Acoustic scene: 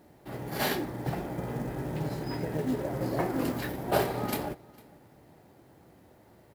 cafe